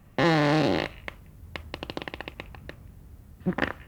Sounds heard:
fart